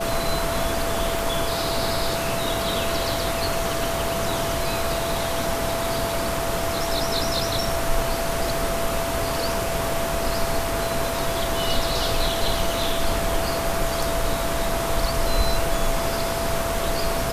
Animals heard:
Dusky Flycatcher, Fox Sparrow, MacGillivray's Warbler, Mountain Chickadee, White-crowned Sparrow